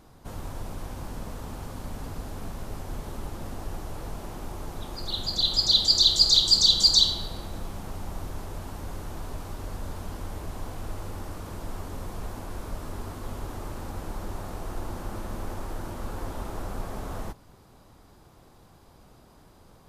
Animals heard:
Ovenbird